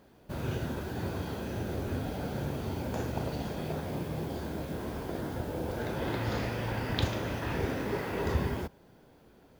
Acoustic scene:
residential area